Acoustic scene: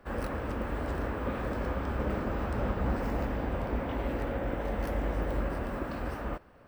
residential area